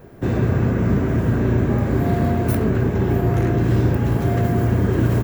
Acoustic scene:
subway